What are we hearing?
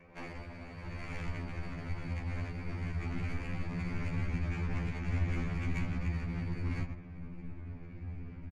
A long clip of a strong thunderstorm with heavy rain and loud thunder. Recorded with an iPhone 8.
rain, storm, weather, thunderstorm, lightning, thunder